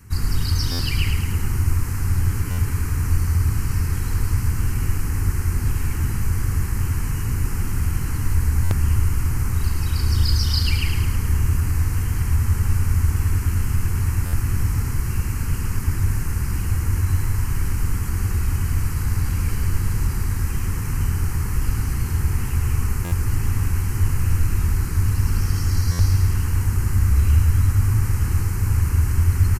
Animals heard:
Blue Jay, Chestnut-sided Warbler, Mourning Warbler, Red-eyed Vireo